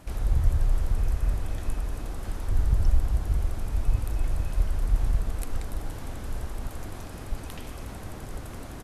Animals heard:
Tufted Titmouse